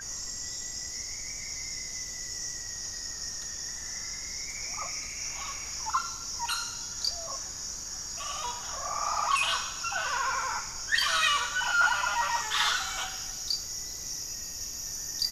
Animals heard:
Black-faced Antthrush, Mealy Parrot, Plumbeous Antbird, Rufous-fronted Antthrush